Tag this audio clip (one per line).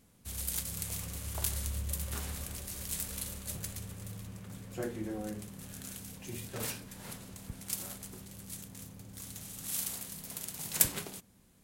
beaded
curtain